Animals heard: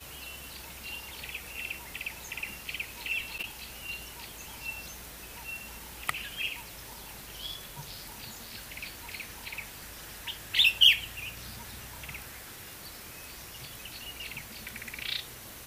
Common Bulbul